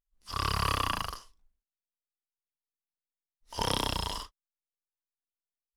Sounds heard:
breathing, respiratory sounds